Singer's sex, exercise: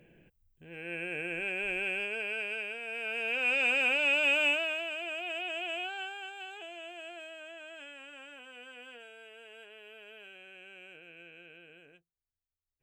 male, scales